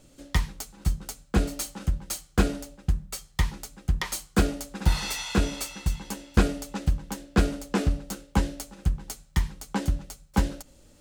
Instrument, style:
drum kit, dance